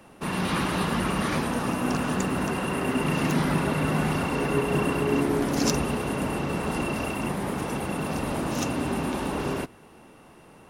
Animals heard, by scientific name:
Oecanthus pellucens